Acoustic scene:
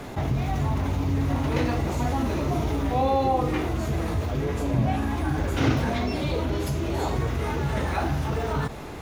cafe